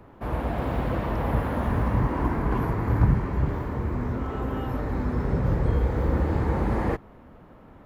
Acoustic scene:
street